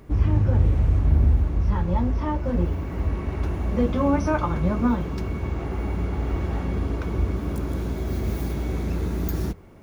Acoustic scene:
subway